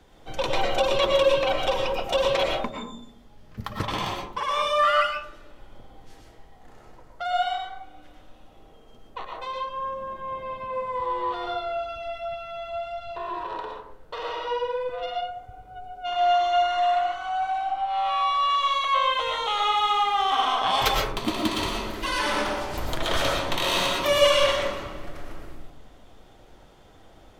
Door Squeaks
Making squeaky sounds with a door.
Recorded with Zoom H2. Edited with Audacity.
iron, gate, squeak, rusty, spring, slow, door, creepy, metal, entrance, bed, oiled